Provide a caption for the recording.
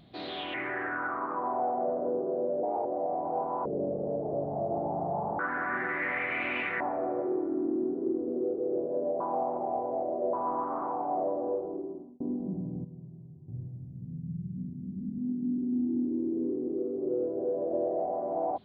A luscious atmosphere made by adding various wet delay and reverb effects to a pad sequenced with a chord